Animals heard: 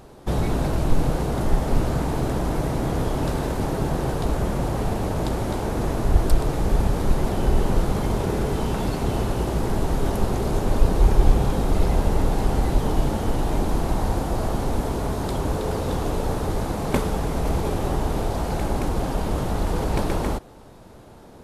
Red-winged Blackbird